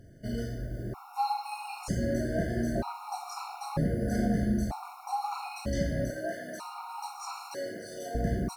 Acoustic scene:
cafe